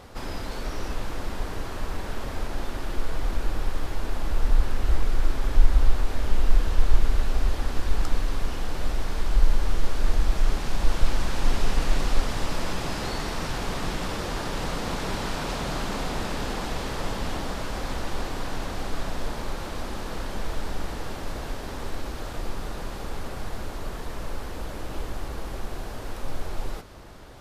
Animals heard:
Black-throated Green Warbler